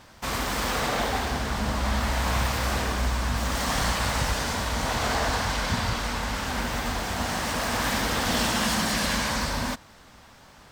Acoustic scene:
street